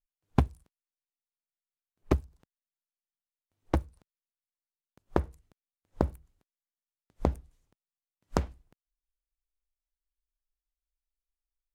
Falling on ground 1
By smashing and slamming a pillow on the couch, we created a foley sound that sounds like someone falling on the floor/ground or something heavy being dropped on the floor/ground.